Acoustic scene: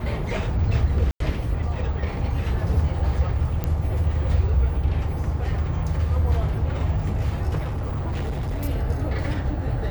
bus